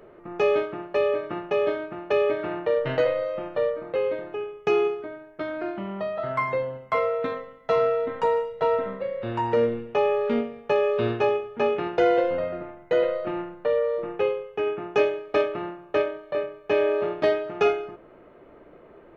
Song1 PIANO Fa 4:4 80bpms
Fa, bpm, Chord, 80, Piano, blues, HearHear, loop, rythm, beat